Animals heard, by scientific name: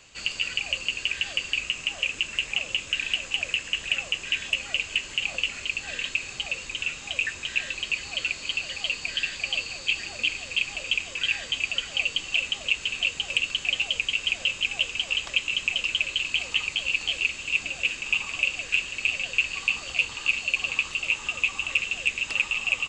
Boana bischoffi, Boana prasina, Elachistocleis bicolor, Physalaemus cuvieri, Scinax perereca, Sphaenorhynchus surdus